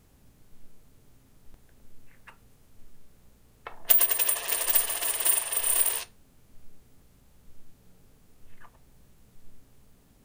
Coin Sounds
Recorded myself dropping, spinning, flicking, tapping, etc a quarter on the counter in my bathroom. It kept falling off the edge (the first bit of sound is from the quarter falling in the trash next to the counter lol). Recorded using my Zoom H4n with it's built-in mics, XY array at 90 degrees.
cash, coin, quarter